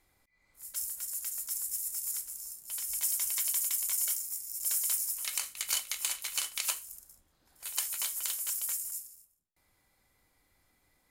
The recording you will hear children's-rattle.